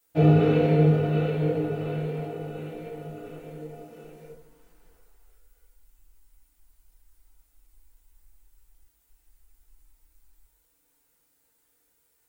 GUI Sound Effects 070
GUI Sound Effects
Design, Menu, Game, GUI, Sound, SFX, Interface, Effects